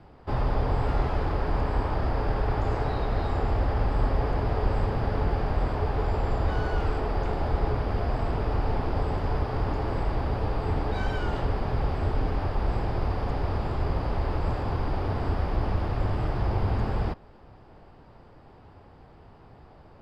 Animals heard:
Gray Catbird, unidentified bird